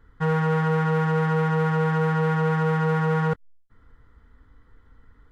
SW-PB-bass1-Eb3
This is the first of five multi-sampled Little Phatty's bass sounds.
moog, fat, envelope, analog, bass, synthesizer, little, phatty